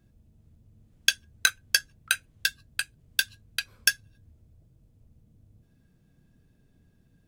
Stirring Liquid
trickling, Drink, Liquid, gurgling, shallow, gurgle, flowing, Stirring, Glass